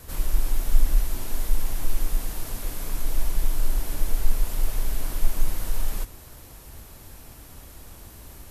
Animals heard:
White-crowned Sparrow